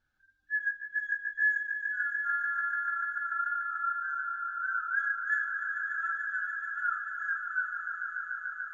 African Grey singing a melody
african, grey, melody